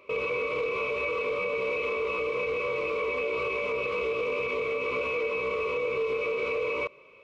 atmosphere noise 004
White noise processed with FIR-filter.
atmosphere, engine, film, horror, industrial, noise, sci-fi